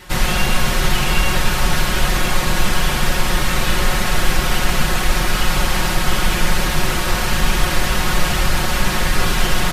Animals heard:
Unknown